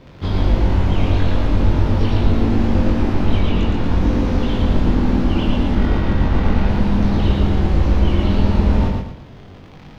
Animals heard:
Red-eyed Vireo